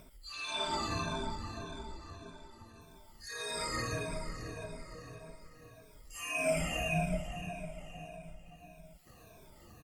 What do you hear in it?
Healing Spell
heal, skill, magic, healing, priest, healer, magical, game-sound, paladin, rpg, spell